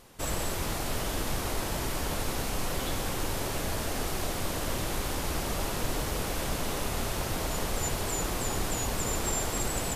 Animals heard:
Golden-crowned Kinglet, Western Tanager